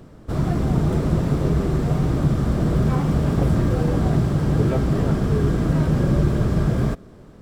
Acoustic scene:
subway